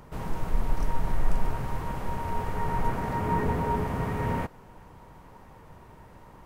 Boeing 777F takeoff
Boeing 777 freighter taking off; engine type is General Electric GE90.